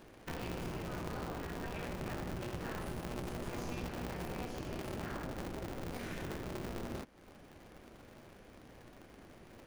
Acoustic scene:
subway station